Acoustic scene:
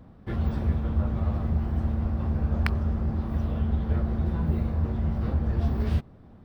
bus